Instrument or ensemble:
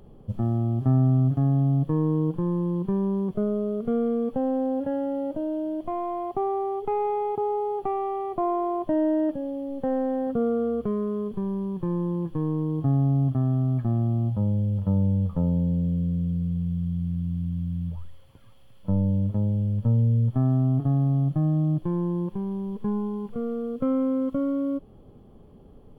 electric guitar